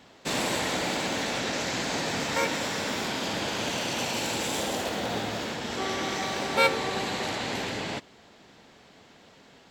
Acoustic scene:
street